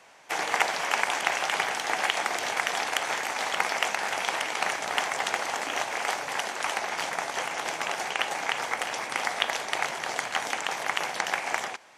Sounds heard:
applause, human group actions